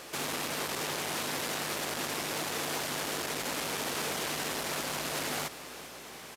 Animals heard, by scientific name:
Leptophyes calabra